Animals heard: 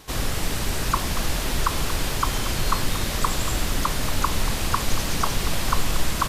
Black-capped Chickadee, Eastern Chipmunk, Hermit Thrush